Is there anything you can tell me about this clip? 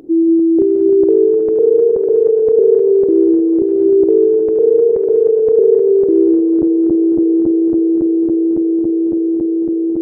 A trip-hoppish blues riff with reverb and an echo effect at the end.
trip-hop, blues, moody